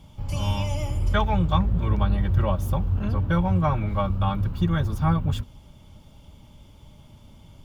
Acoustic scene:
car